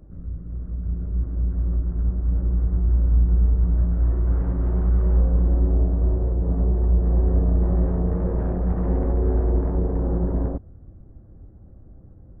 A deep slow building ominous synth sound originally created as an intro. Part of my Atmospheres and Soundscapes 2 pack which consists of sounds designed for use in music projects or as backgrounds intros and soundscapes for film and games.
ambience, atmosphere, crescendo, dark, electro, electronic, intro, music, processed, synth